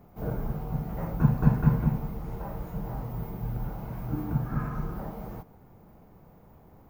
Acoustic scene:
elevator